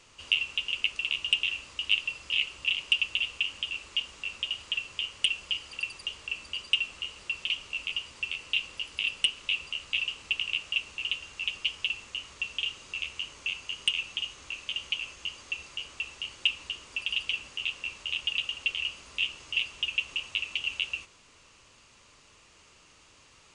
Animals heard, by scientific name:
Sphaenorhynchus surdus